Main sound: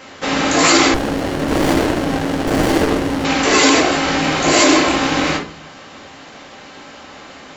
slide rail